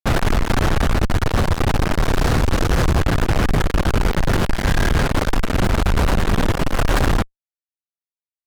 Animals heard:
Black-throated Blue Warbler, Wood Thrush